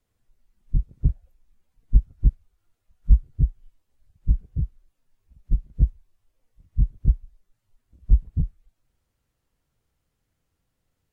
Heart Beating
A steady heartbeat.